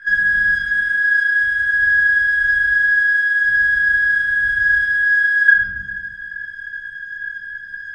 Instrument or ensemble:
renaissance organ